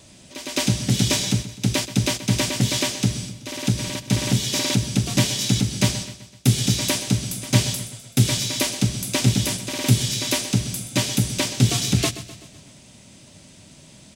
Jungle Drums based off of amen breaks
I created this drum loop based off some individual amen drum sounds I found on this site. The bpm is 140
140, tempo, Jungle, breaks, bpm, drums, amen, mutes